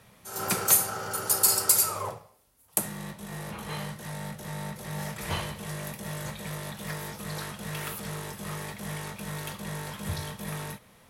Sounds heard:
coffee machine, cutlery dishes, wardrobe drawer open close